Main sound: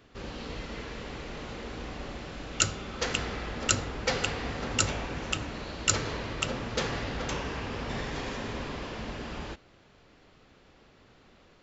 valve